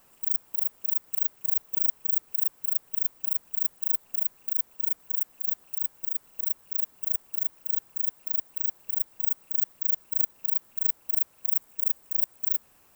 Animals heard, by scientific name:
Platycleis albopunctata